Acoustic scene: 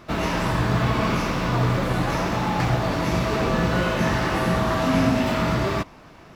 cafe